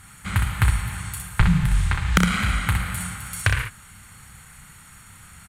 reverb house beat 116bpm with
reverb short house beat 116bpm